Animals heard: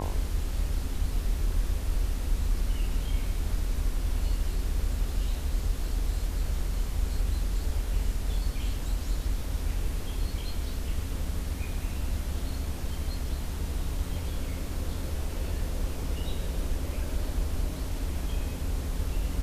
Black-capped Chickadee, Red-eyed Vireo